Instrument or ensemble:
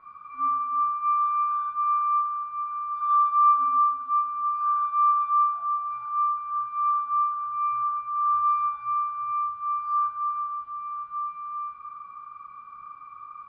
wine glasses